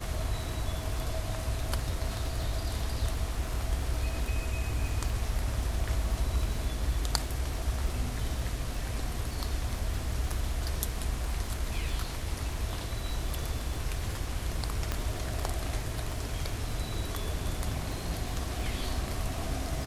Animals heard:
Black-capped Chickadee, Gray Catbird, Ovenbird, Tufted Titmouse